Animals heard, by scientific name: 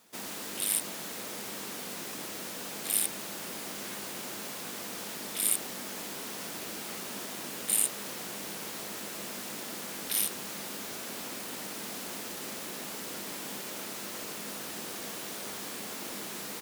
Chorthippus brunneus